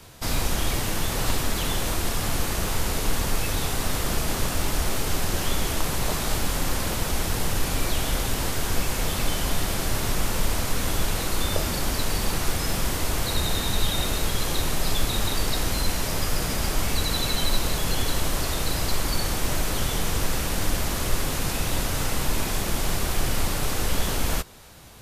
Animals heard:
Blue-headed Vireo, Swainson's Thrush, Winter Wren